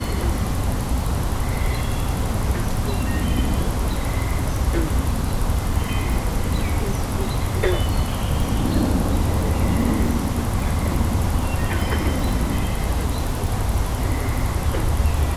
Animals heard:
Wood Thrush